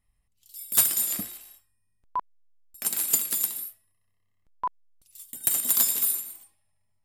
Cultery Drop
sink, water, stereo, empty